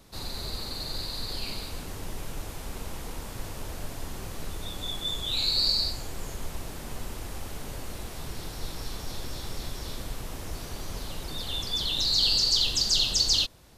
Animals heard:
Black-and-white Warbler, Black-throated Blue Warbler, Chestnut-sided Warbler, Ovenbird, Pine Warbler, Veery